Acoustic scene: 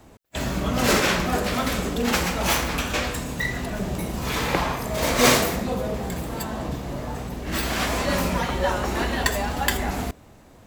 restaurant